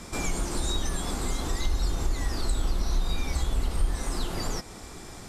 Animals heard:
Yellow-backed Oriole